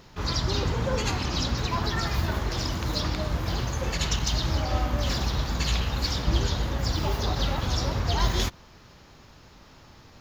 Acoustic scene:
park